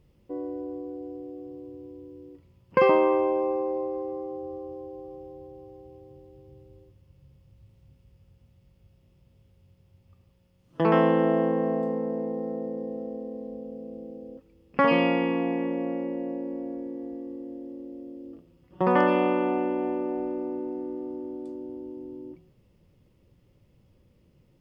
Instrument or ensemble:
electric guitar